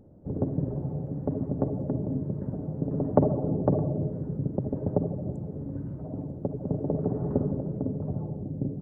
GGB 0307 suspender NE16NE
Contact mic recording of the Golden Gate Bridge in San Francisco, CA, USA at NE suspender cluster 16, NE cable. Recorded February 26, 2011 using a Sony PCM-D50 recorder with Schertler DYN-E-SET wired mic attached to the cable with putty. Outer cables were quite active in this soundwalk session.
field-recording, bridge, contact-microphone, Marin-County, contact, DYN-E-SET, steel, contact-mic, San-Francisco, Golden-Gate-Bridge, Sony, mic, Schertler, wikiGong, cable, PCM-D50